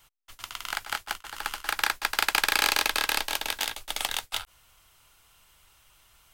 open old squeaky door
bending a empty, plastic bottle
door, squeak